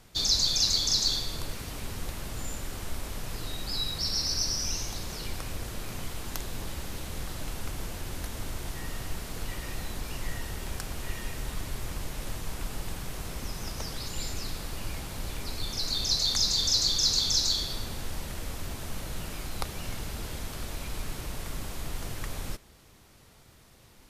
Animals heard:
Black-throated Blue Warbler, Blue Jay, Brown Creeper, Chestnut-sided Warbler, Ovenbird